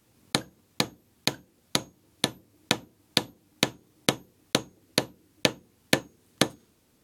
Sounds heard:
hammer, tools